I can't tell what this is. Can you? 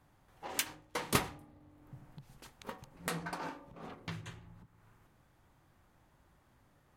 Opening and closing the engine compartment lid.